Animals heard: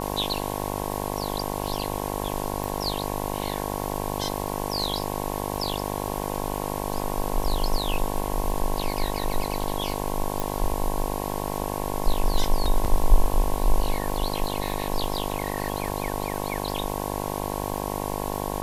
Eurasian Skylark, Hawaii Amakihi